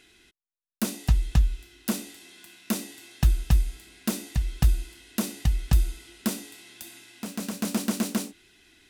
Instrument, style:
drum kit, rock